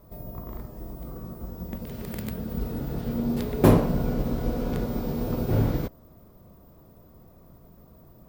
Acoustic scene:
elevator